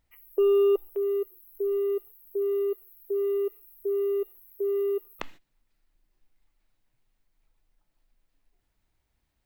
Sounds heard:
telephone, alarm